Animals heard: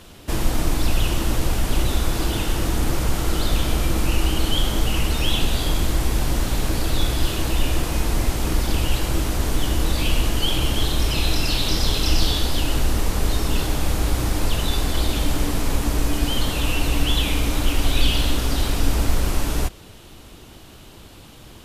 American Robin, Ovenbird, Red-eyed Vireo